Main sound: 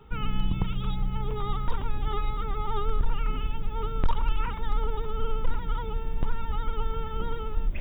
mosquito